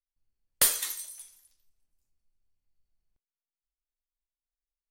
This is a studio recording of a glass bottle being broken on the floor. Three mics were used to capture the sound. It was recorded with Sonar by Cakewalk.